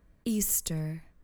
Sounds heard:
female speech and woman speaking, speech, human voice